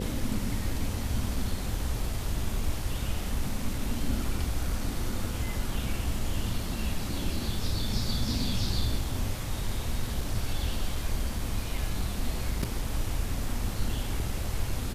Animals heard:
Ovenbird, Red-eyed Vireo, Scarlet Tanager, Wood Thrush